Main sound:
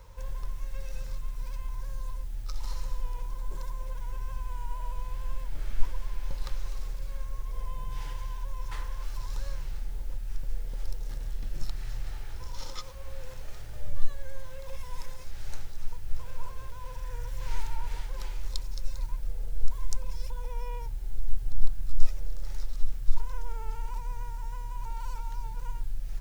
mosquito